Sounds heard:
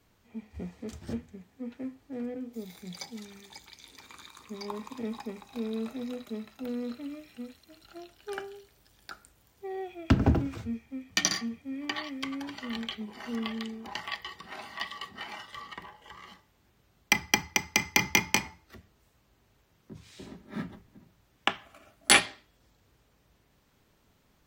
cutlery dishes, running water